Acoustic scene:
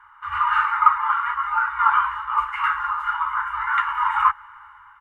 crowded indoor